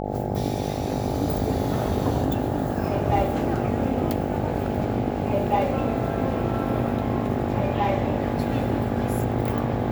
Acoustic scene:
subway